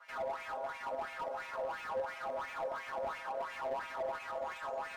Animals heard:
Blackburnian Warbler, Hermit Thrush